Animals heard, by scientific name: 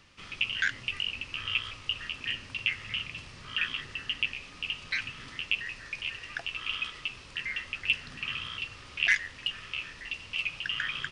Boana bischoffi, Scinax perereca, Sphaenorhynchus surdus